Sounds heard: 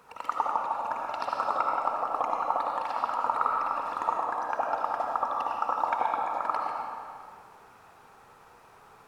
liquid